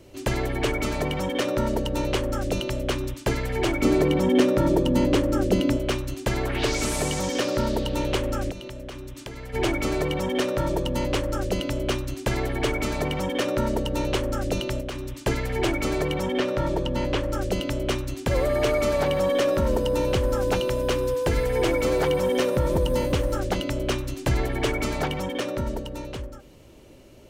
sample with A key compatible with F#, 160 BPM, beat loop and a little gain to 1.3dB
clean, electro, chords, drum, bass, guitar, synth, electronic, electric